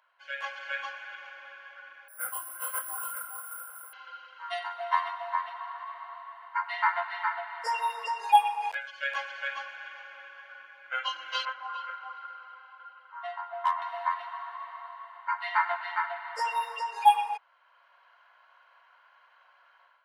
Pad Arp Trap, 110 BPM